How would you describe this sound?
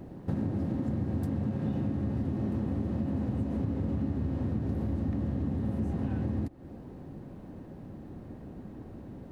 aviao decolagem
recorded inside a plane on takeoff (v2)